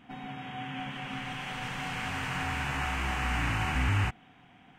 Cinematic contents electronic gadgets audio manipulation and mixing.